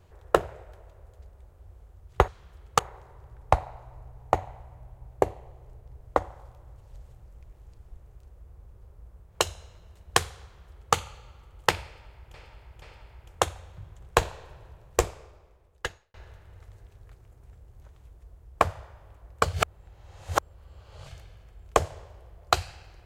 axe chopping (in the forest)
It’s two ways of recording in the forest: close and far.
And 2 areas: processed sounds and the original sound (raw).
Recorded with Zoom H6 + XYH-6 capsule, edited, equalized, normalized.
impact, forest, echo, chopping, percussion, outdoors, hit, hatchet, metal, wood, chop, reverberation, cut, tree, axe